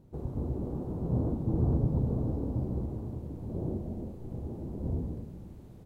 A couple of thunder claps and rumbles recorded around midsummer in London, at about 5 AM.
nature, thunder, thunderclap